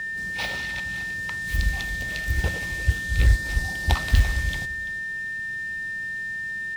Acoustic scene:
park